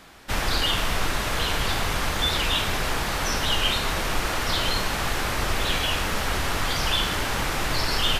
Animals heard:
Red-eyed Vireo